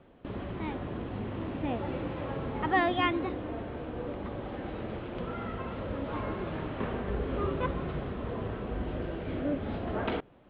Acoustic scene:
crowded indoor